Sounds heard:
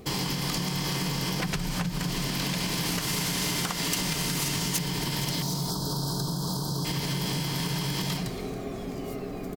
printer, mechanisms